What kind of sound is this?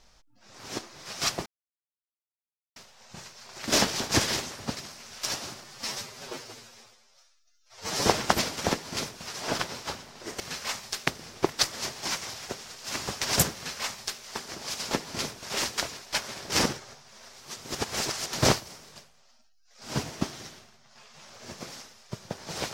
Shirt Clothing Movement - Mono audio.
blankit, cloth, clothes, clothing, cotton, dressing, foley, movement, pants, rubbing, rustle, rustling, sheet, shirt, swish, textile, wear